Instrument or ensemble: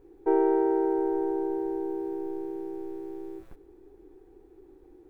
electric guitar